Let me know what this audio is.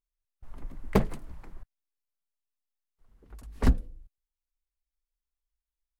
Car Door open and close
opening and closing car door